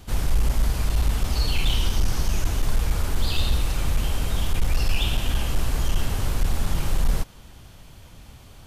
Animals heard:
American Robin, Black-throated Blue Warbler, Red-eyed Vireo